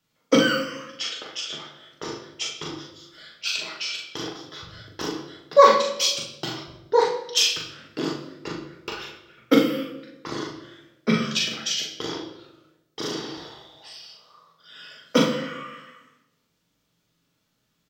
A humorous sputtering car effect made with my mouth.